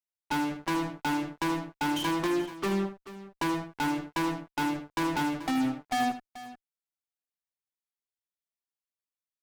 looping music for bgm of field level